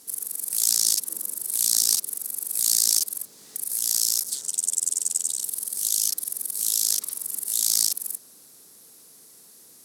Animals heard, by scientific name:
Chorthippus albomarginatus